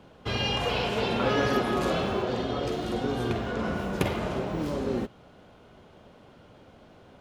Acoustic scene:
crowded indoor